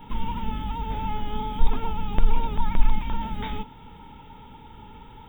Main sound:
mosquito